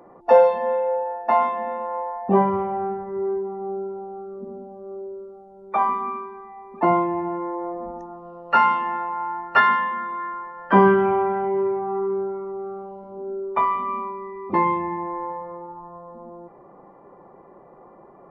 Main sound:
piano